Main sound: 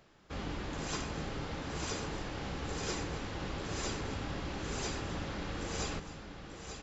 slide rail